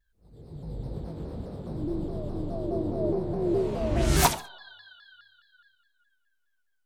Dark Teleport
Dark energy pulses as a group of baddies disappear.
Sources:
weapWeappear
tongue-mouth-pop-7
magic, spell, teleport, portal, DnD